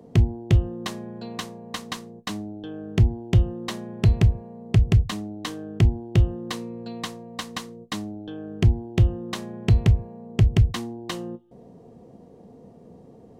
Guitar beat by decent.
beat, decent, drum, guitar, kick, music, rap